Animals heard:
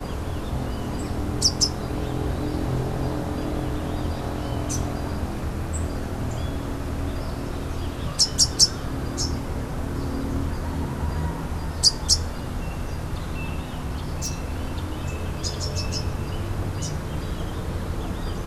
Rufous-capped Warbler